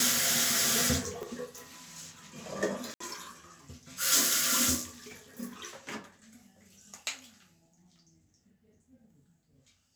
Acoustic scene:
restroom